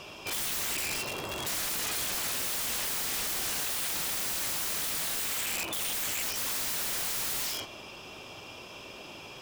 pine lake SF may2017
Pine Lake San Francisco 5/2017
field-recording, spring, forest, birdsong, ambiance, nature, bird, ambience, ambient, birds